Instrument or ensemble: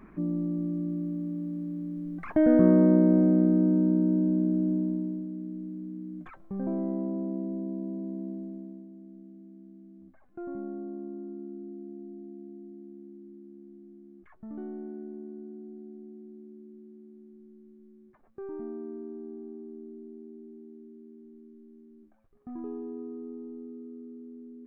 electric guitar